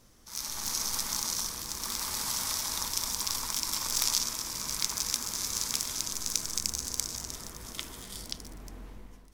Flowing sand being poured from one container into another.